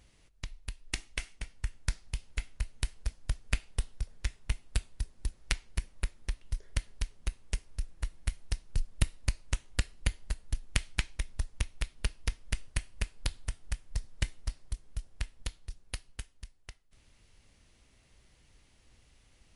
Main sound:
clapping